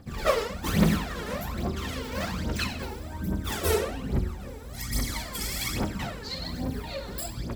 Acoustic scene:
cafe